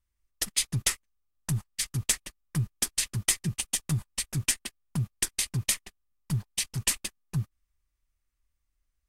Beat box 100BPM 01 mono
A lofi beatbox percussion loop at 100 BPM.
100BMP, 100-BPM, beatboxing, lofi, loop, mono, rhythm